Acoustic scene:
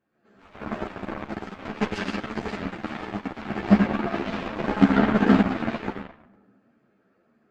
residential area